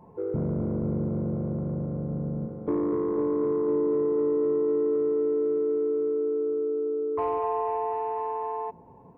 Harmonic Horror - Envy
creepy, dark, demon, doom, drama, dramatic, evil, fear, fearful, haunted, hell, intense, nightmare, paranormal, phantom, scary, spectre, spooky, strings, terrifying, thrill, thriller